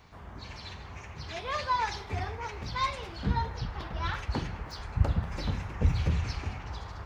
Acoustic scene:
park